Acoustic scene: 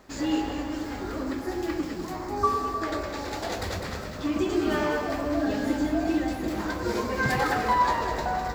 crowded indoor